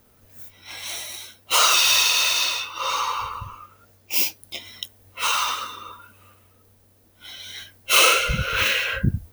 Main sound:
sigh